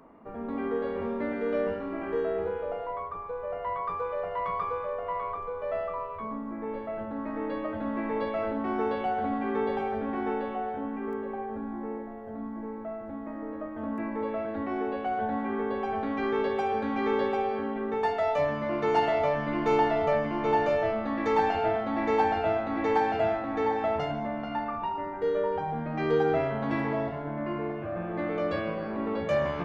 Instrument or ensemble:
solo piano